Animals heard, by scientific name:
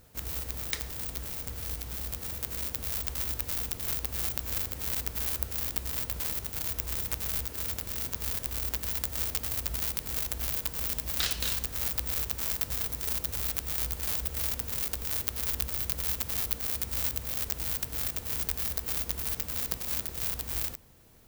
Isophya kraussii